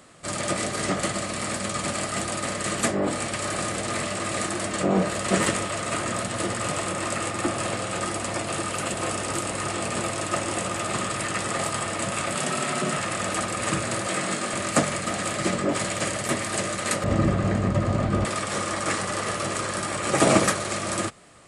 Computer - robot electronic noises
Electronic feel sounds like a half man half robot or machine at work.
machine, spaceship, android, sci-fi, space, robot, robotic, gadget, scifi, artificial, electronic, interface, computer, cyborg